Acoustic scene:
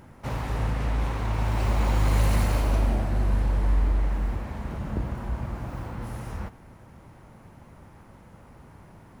street